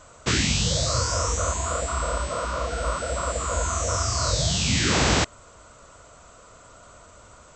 Random noise generator.